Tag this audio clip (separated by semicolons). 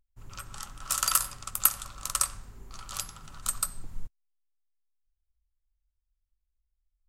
stone; OWI; movement; assortment; scatter; bowl; glass; pebbles; decoration; rolling; rocks